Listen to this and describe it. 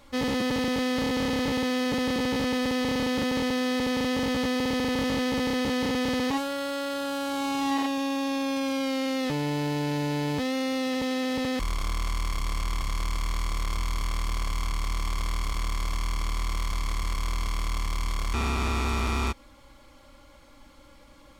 Formatted for the Make Noise Morphagene.
This reel consists of a number of drones and modular synth sounds separated into splices.
All sounds made with Hertz Donut and Piston Honda.